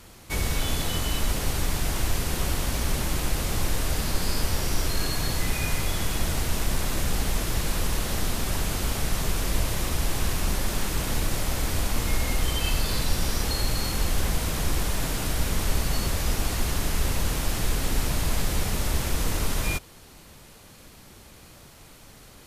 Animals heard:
Black-throated Green Warbler, Hermit Thrush